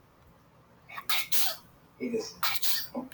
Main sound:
sneeze